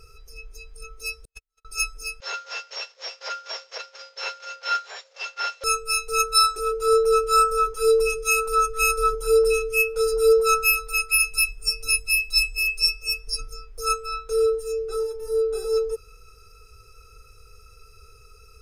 Laargo crecendo
ring, clang, clink, tinkle, violin